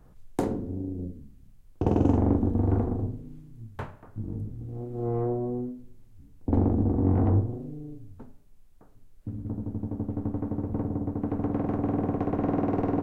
Not well oiled door